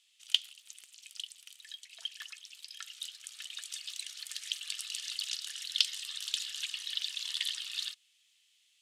Water from kitchentap